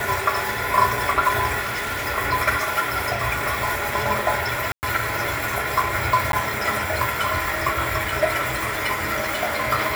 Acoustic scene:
restroom